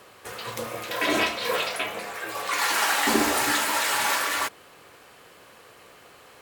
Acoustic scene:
restroom